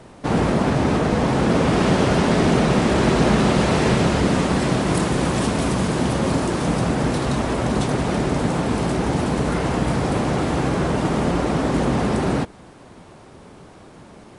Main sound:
wind